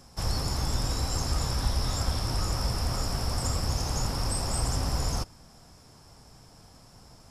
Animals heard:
Black-capped Chickadee